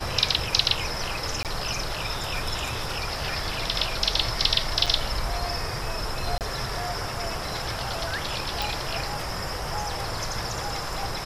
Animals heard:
Emerald-spotted Wood-Dove, Gray-backed Camaroptera